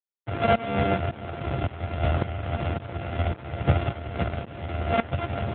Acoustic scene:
car